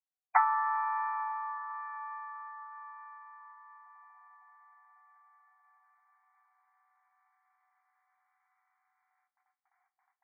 Finger plugged.
Gear used:
Washburn WR-150 Scalloped EMG-89 Bridge